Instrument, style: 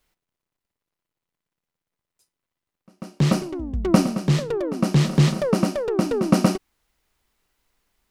drum kit, hiphop